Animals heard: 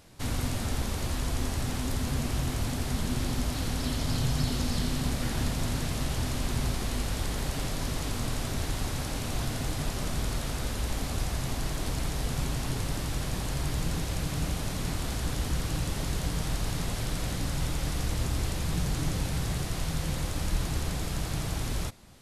Ovenbird